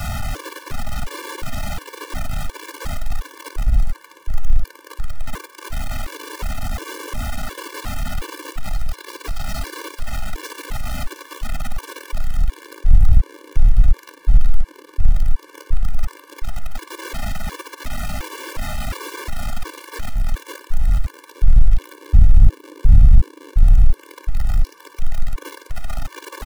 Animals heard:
Black-throated Green Warbler, Yellow-rumped Warbler